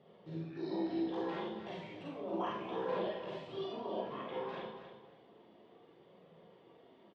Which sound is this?
Muku Hulu Tala
The boys were on one last night. You can say what you will about Garden Gnomes but every once in a while the produce something like this.
150, BPM, funny, hulu, human, muku, Native, percussion, primal, savage, song, stupid, tala, tribal, vocal